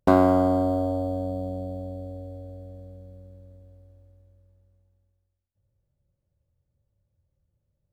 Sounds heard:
acoustic guitar, guitar, plucked string instrument, musical instrument, music